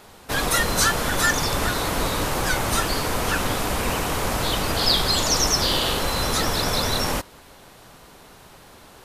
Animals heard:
Fox Sparrow, MacGillivray's Warbler, Mountain Chickadee, Steller's Jay, Western Tanager